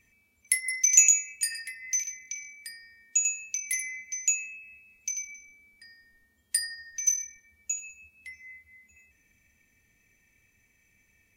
copper-chimes
A couple of minutes of small copper wind chimes, HQ, wind free.
windchimes, metal, chimes